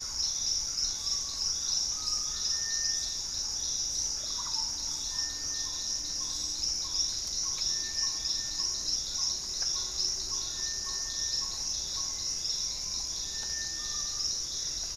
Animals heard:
Collared Trogon, Gray Antbird, Hauxwell's Thrush, Russet-backed Oropendola, Screaming Piha, Thrush-like Wren